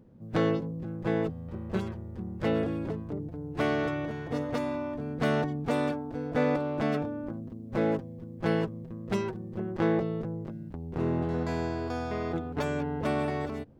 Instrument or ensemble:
acoustic guitar